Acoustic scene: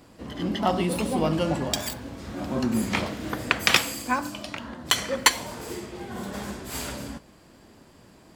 restaurant